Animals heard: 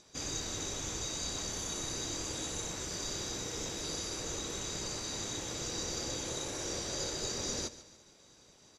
unidentified bird